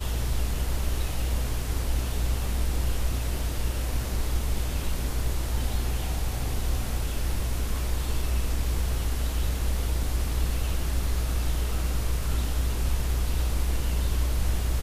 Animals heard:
Red-eyed Vireo